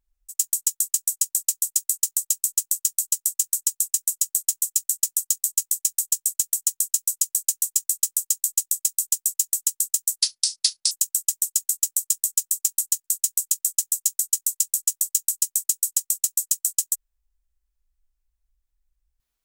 Trap Hihat
Hihat, 110 BPM
Dope, HIHAT